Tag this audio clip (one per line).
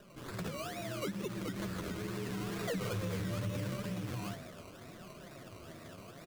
loop
tense
baikal
electronic
atmosphere